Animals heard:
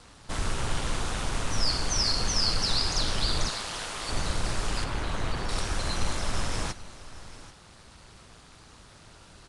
Louisiana Waterthrush, Winter Wren